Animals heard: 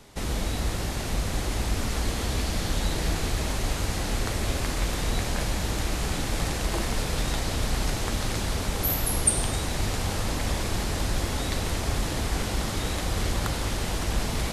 Eastern Wood-Pewee